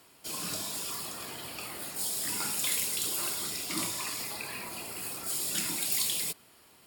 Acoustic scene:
restroom